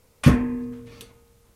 Bass hit on hallow metal object
ding, hit, metal, ring, ting, tone